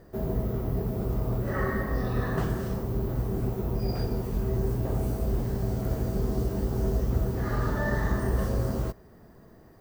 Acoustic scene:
elevator